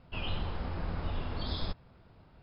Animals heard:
Red-eyed Vireo